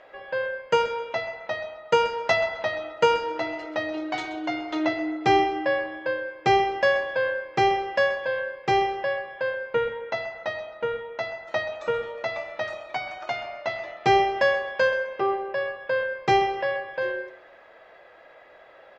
Haunting piano melody
Came up with this piano melody in GarageBand for something called Victors Crypt. It's a lot of effects on it and some strings in the background to make it scary. Might be suited for haunting, scary, evil, horror-stuff ;).
Eerie, Spooky, Creepy, Melody, Murder, processed, Wicked, Thriller, Haunting, Atmosphere, Haunted, Ghost, Ambient, Killer, Dark, Evil, Monster, Piano, Scary, Halloween, cinematic, Horror, sci-fi